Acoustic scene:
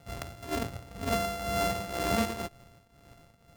crowded indoor